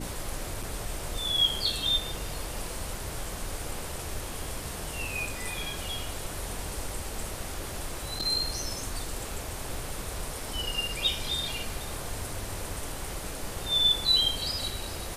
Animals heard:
Hermit Thrush, Orange-crowned Warbler